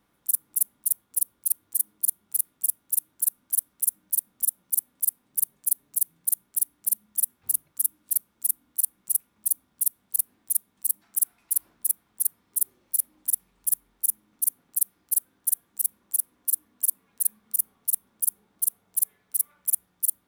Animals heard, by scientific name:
Platycleis intermedia